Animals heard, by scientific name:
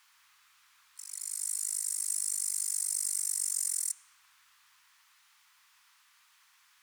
Tettigonia cantans